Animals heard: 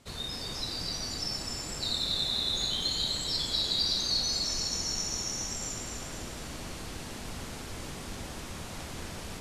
Winter Wren